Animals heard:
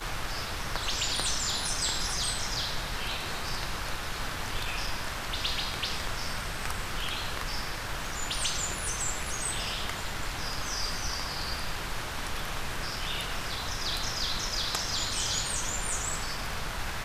Blackburnian Warbler, Louisiana Waterthrush, Ovenbird, Red-eyed Vireo, Wood Thrush